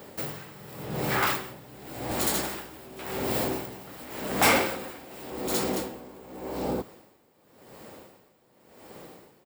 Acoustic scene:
elevator